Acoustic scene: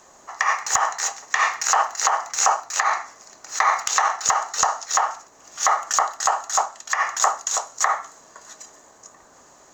kitchen